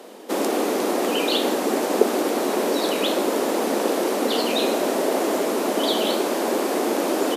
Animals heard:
Red-eyed Vireo